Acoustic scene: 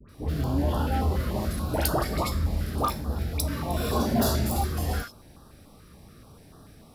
restaurant